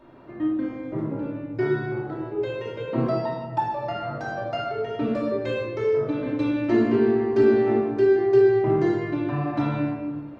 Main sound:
piano